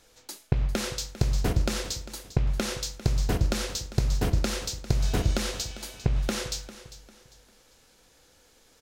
Produced for music as main beat.